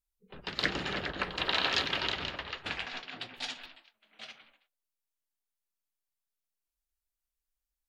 A short burst of falling blocks. Based upon a small pile of Jenga blocks falling on a hollow wooden floor.
block, falling, 252basics, bricks, pile, brick, collapsing, blocks